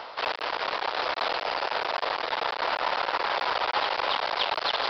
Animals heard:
Ovenbird